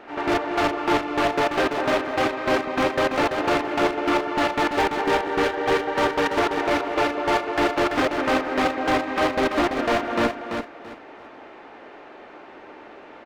Electric Air 01
drum, phase, sequence